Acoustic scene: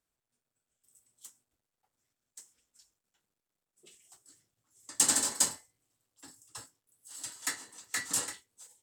kitchen